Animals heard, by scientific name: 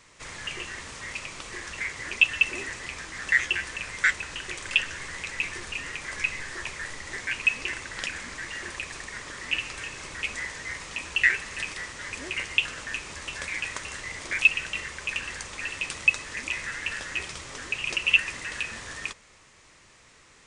Boana bischoffi, Boana faber, Leptodactylus latrans, Sphaenorhynchus surdus